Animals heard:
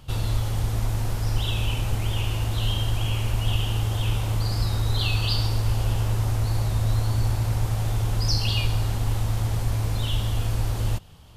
Eastern Wood pewee, Red-eyed Vireo, Scarlet Tanager